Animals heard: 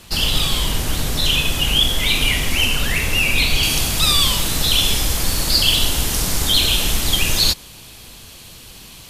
Black-and-white Warbler, Red-eyed Vireo, Rose-breasted Grosbeak, Yellow-bellied Sapsucker